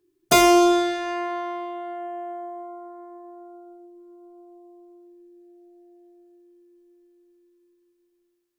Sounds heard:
keyboard (musical), musical instrument, music